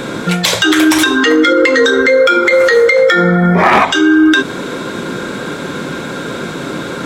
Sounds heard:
keyboard typing, phone ringing